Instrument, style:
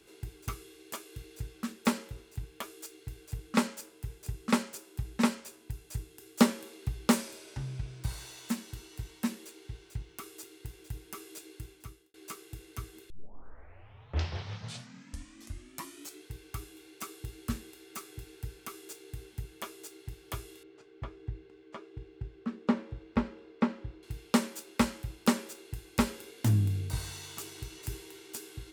drum kit, latin